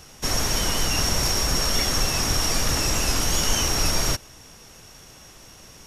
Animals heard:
Kikuyu White-eye